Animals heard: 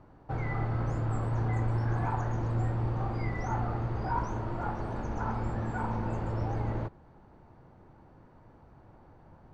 Chestnut-capped Brushfinch, Yellow-backed Oriole